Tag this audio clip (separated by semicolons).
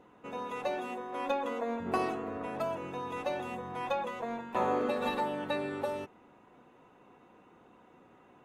Free; Piano; Music; Loop; Guitar; Beat; Sound